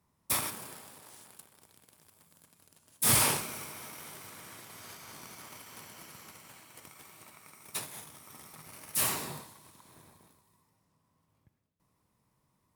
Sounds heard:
hiss